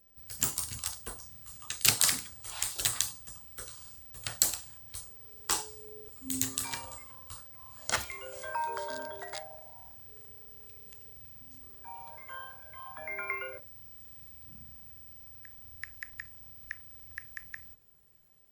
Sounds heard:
keyboard typing, phone ringing